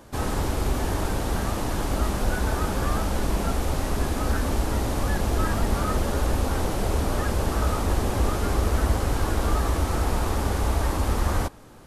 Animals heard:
Canada Goose